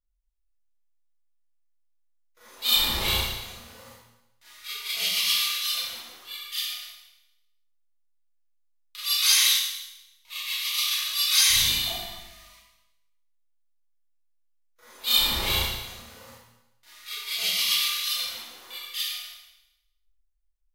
From summer 2008 trip around Europe, recorded with my Creative mp3 player.Crazy song from a friend's bird in Munich, Germany